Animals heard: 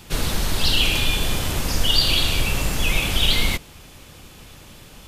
American Robin, Red-eyed Vireo